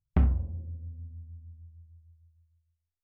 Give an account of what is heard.
Floor Tom Hit
drums, floor, percussion, Tom